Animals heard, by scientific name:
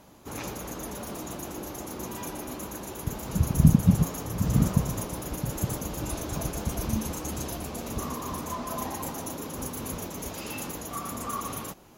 Tettigonia viridissima